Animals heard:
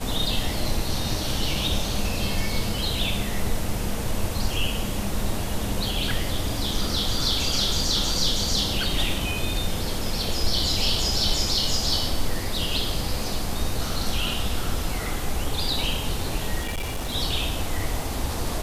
American Crow, Black-throated Blue Warbler, Ovenbird, Pine Warbler, Red-eyed Vireo, Wood Thrush